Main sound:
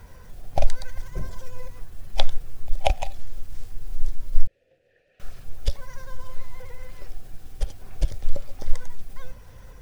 mosquito